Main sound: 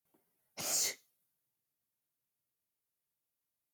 sneeze